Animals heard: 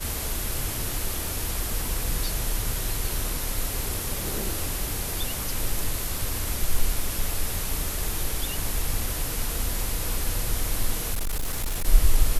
Hawaii Amakihi